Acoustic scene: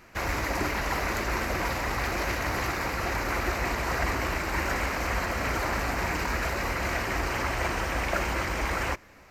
park